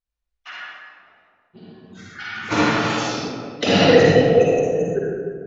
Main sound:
cough